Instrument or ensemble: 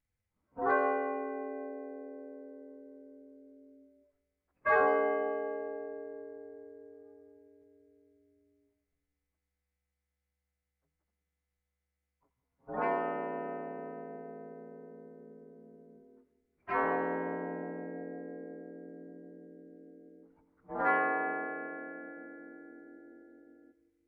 electric guitar